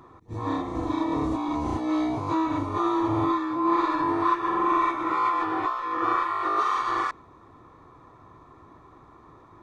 Digital Warp 02
We all need 8 bit samples!
samples, warp, bit